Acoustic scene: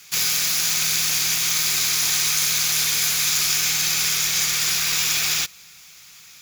restroom